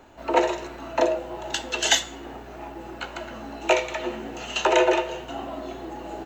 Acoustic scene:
cafe